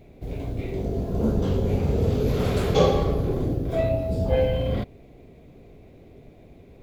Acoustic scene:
elevator